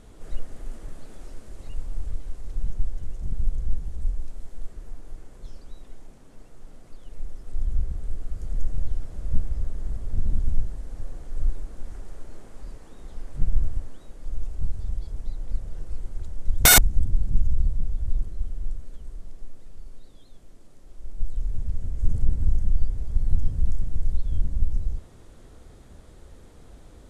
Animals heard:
Hawaii Amakihi